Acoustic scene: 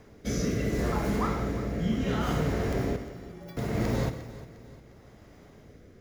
cafe